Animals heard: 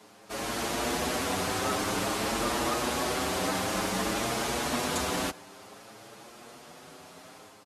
Canada Goose